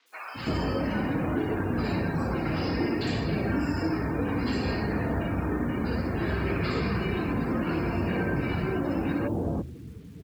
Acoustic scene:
restaurant